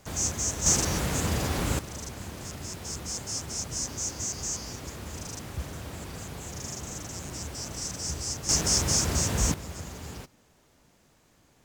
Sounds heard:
insect, wild animals, animal